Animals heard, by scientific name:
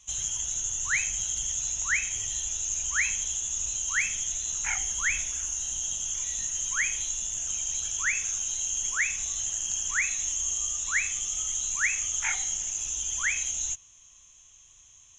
Leptodactylus fuscus, Scinax fuscovarius